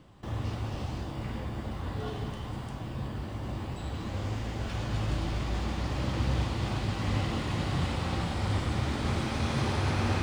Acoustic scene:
residential area